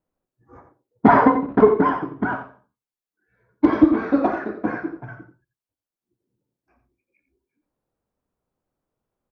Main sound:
cough